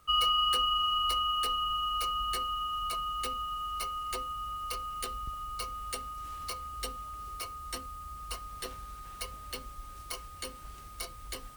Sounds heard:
clock, mechanisms